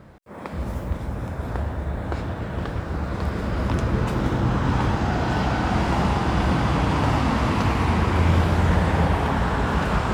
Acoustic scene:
residential area